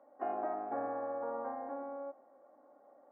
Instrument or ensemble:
solo piano